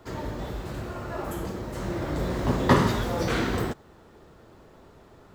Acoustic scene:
cafe